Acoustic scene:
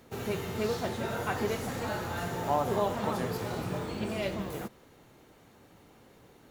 cafe